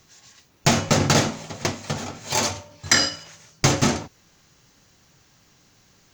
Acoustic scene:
kitchen